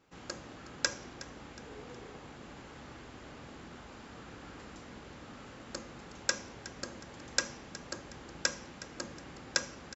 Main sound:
valve